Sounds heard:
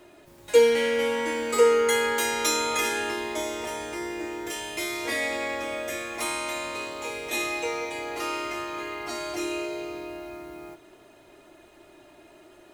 harp, musical instrument, music